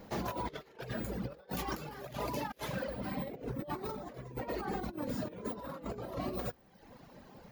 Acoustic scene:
cafe